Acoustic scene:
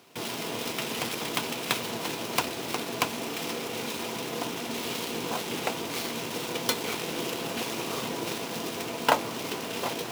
kitchen